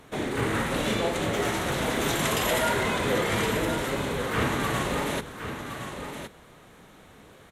10-Bakken GamblingMachines Hall calm
Bakken – the world’s oldest amusement park north of Copenhagen, Denmark.
Recordings 24. August 1990 made with Sennheiser binaural microphones on a Sony Walkman Prof cassette recorder in a hall with gambling machines. The atmosphere is calm with some reverberation.
ambience, amusement, gambling, machines, park